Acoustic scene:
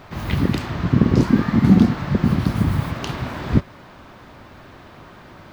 residential area